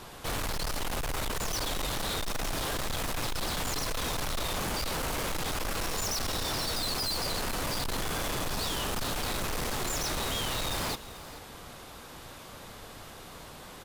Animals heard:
Dusky Flycatcher, Green-tailed Towhee, Mountain Chickadee, Red-breasted Nuthatch, Yellow-rumped Warbler